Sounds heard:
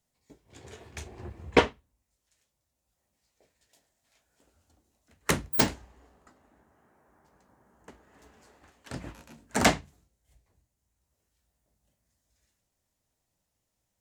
footsteps, wardrobe drawer open close, window open close